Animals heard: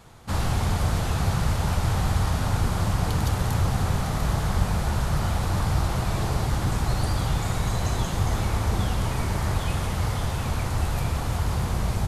Eastern Wood-Pewee, Northern Cardinal